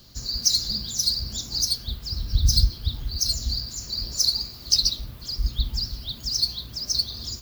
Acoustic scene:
park